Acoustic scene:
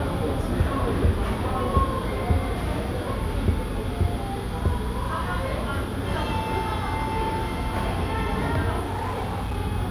cafe